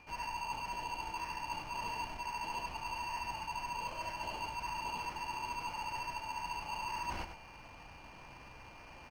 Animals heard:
Elegant Woodcreeper